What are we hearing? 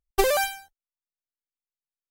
A retro reload video game sound effect.
game, reload, retro, video